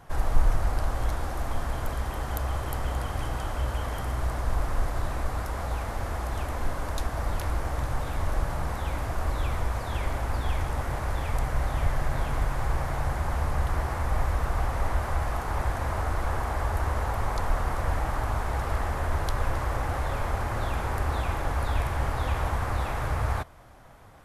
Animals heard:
Northern Cardinal